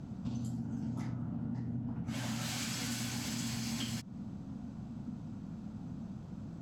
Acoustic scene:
restroom